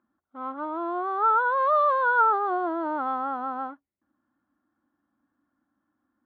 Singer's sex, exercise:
female, scales